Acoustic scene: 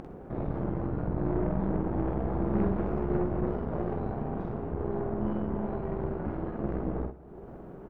bus